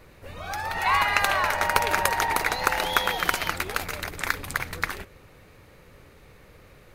Stereo binaural recording of a small crowd cheering and clapping.
applause, small, field-recording, cheering, crowd, clapping, clap, whoo